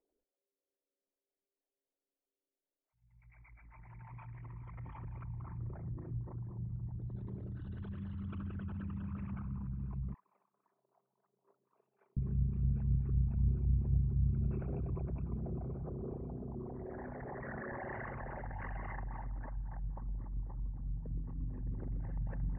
Stuttering sound made in Live just from home recordings of my hand scratching a microphone